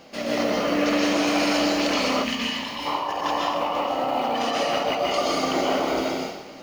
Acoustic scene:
restaurant